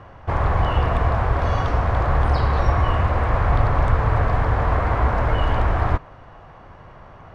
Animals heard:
Gray Catbird